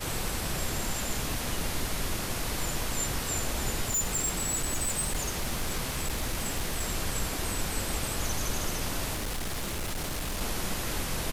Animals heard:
Golden-crowned Kinglet